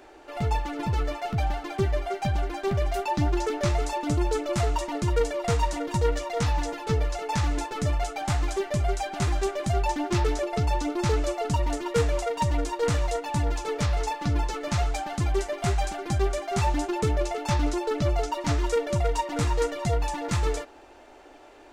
Life-in-space-synth-loop
ambient, elctro, techno